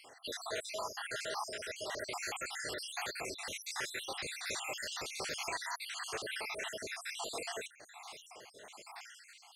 indoor recording of an airport-hall in Bangkok, Thailand
people, announcements, thailand, ambience